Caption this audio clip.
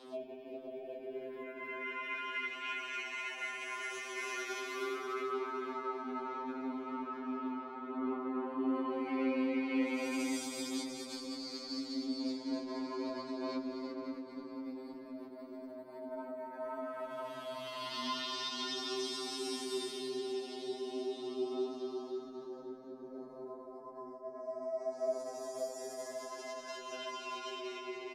Creepy Cavern
A weird sound I made in Audactiy with just my voice xD
Creepy, Weird, Factory, Audacity, Synthetic, Machinery, Halo, Machine, Modulation, Voice, Strange, Sci-Fi